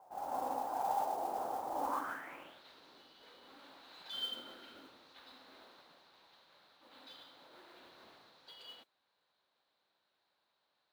GGB A0216 under north approach
Ambient recording of the Golden Gate Bridge in San Francisco, CA, USA from underneath the northern (Marin) approach: car music. Recorded October 18, 2009 using a Sony PCM-D50 recorder's internal mics and windscreen.